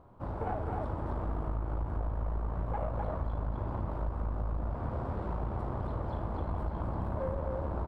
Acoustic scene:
park